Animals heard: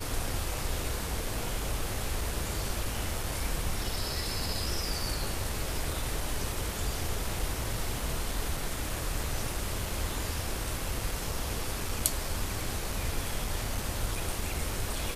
Orange-crowned Warbler, Pacific-slope Flycatcher